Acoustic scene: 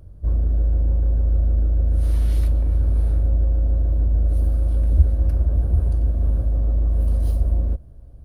car